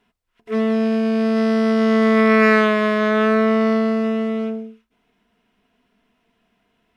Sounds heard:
wind instrument and woodwind instrument, musical instrument, music